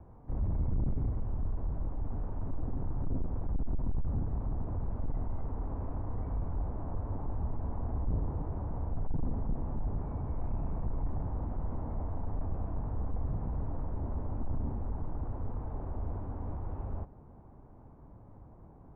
Took a walk with my dog Jess at Dawsholm Park in Glasgow. She is a Sprocker Spaniel puppy and at time of recording she was just over 1 year old. She loves an adventure and to rummage about in the bushes. Most of these recordings are of the parks ambience and wildlife with birds tweeting and the like but you will hear her rummaging about on occasions and zooming past the mic. We were also walking in the rain and during a thunderstorm so you will hear rain, hail and the lovely rumblings of thunder.
All recordings made with a Tascam DR-05 at various locations throughout the park